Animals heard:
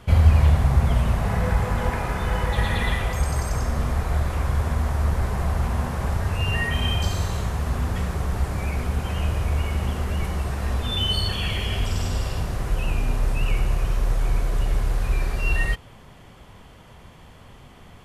American Robin, Wood Thrush